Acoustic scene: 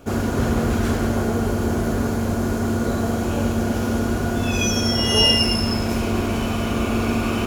subway station